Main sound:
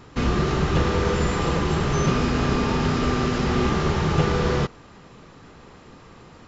slide rail